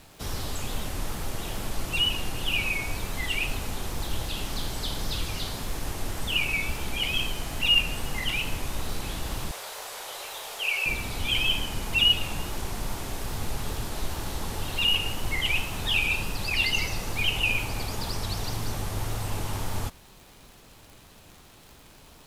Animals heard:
American Robin, Ovenbird, Red-eyed Vireo, Yellow-rumped Warbler